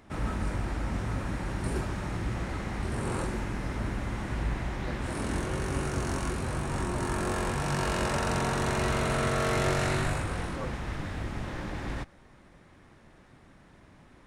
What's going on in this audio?
03.11.11: about 14.40. In front of the Cultural Center Castle in Poznan, Sw. Marcin street. General ambience: sound of the traffic, passing by trams and cars, noise made by workers renovating the castle.